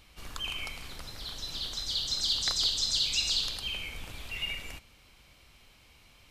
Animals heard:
American Robin, Ovenbird, Red-eyed Vireo